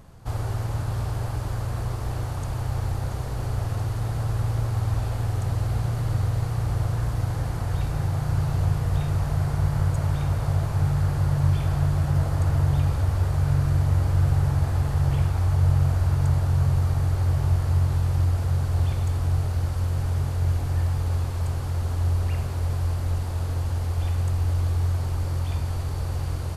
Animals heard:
American Robin